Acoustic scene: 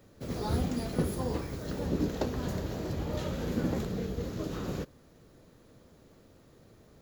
subway